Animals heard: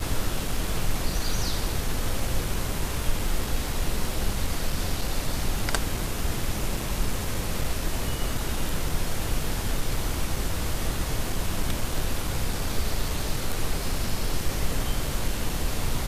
Chestnut-sided Warbler, Hermit Thrush, Ovenbird